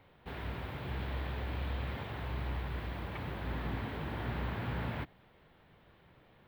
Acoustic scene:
residential area